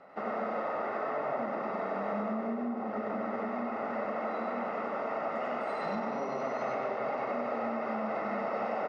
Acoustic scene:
street